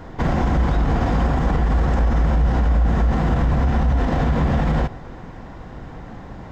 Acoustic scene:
residential area